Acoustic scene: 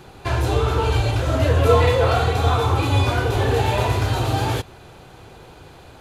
cafe